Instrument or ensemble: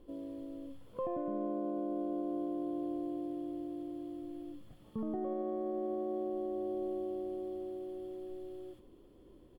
electric guitar